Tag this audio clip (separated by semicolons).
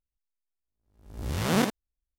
electro; hardstyle; hit; house